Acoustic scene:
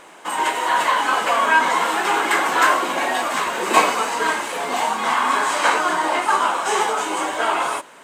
restaurant